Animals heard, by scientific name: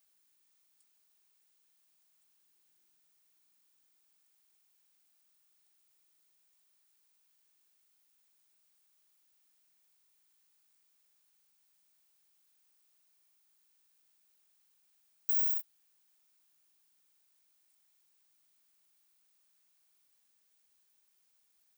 Isophya modestior